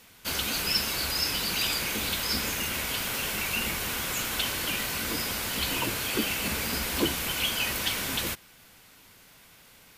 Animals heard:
Little Bee-eater